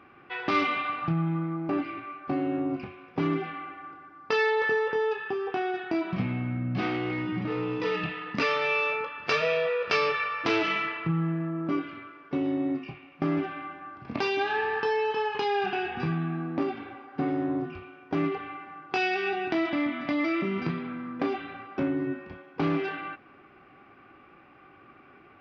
Telecaster midnight Blues st2
This is my second midnight blues improvisation on my hand-made telecaster. Clean signal with reverb, free tempo, Em tonality. Some little bit of lo-fi sound.
Enjoy.
blues, clean, electric, electric-guitar, experimental, free-tempo, guitar, improvisation, lo-fi, melodically, music, reverb, sound, telecaster